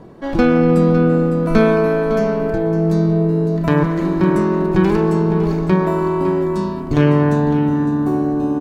Instrumental composition, rythm and solo guitar. Slow and melodical guitar sound.
Playd by surplus